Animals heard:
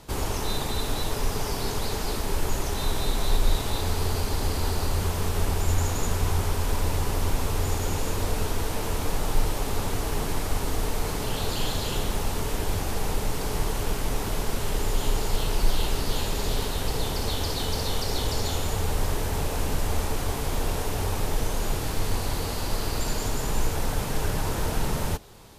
Black-capped Chickadee, Chestnut-sided Warbler, Mourning Warbler, Ovenbird, Pine Warbler